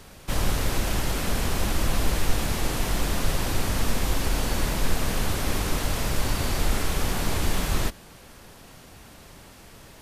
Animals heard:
Black-throated Green Warbler